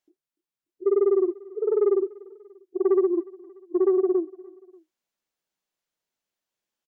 Cartoon Doves
Sound of Dove cartoon, ideal for animations or even for more realistic compositions. Recorded with smartphone software, sound effects made with the mouth.
pomba, cartoon, dove